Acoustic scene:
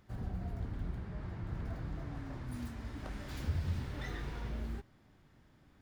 bus